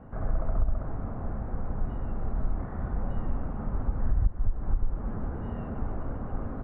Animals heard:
Blue Jay, Red-bellied Woodpecker